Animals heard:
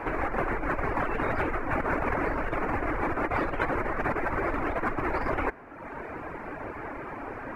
Red-eyed Vireo